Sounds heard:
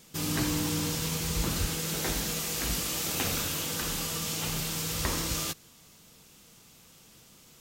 footsteps, microwave, running water